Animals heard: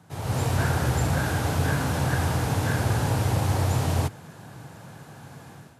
American Crow, Black-capped Chickadee